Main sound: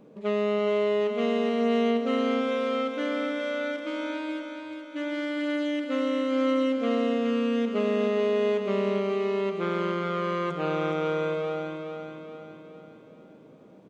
saxophone